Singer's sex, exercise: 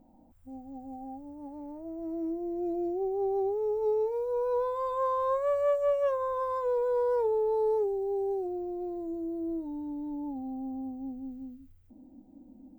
male, scales